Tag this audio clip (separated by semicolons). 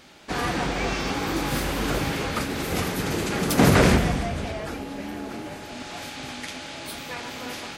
field-recording; noisy; hungary; budapest; metro; loud; recording